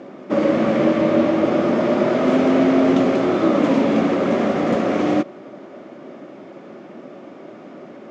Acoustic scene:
bus